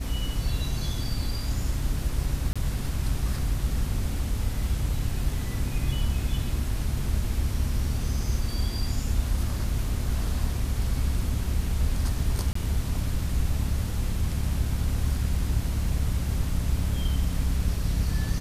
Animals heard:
Black-throated Green Warbler, Hermit Thrush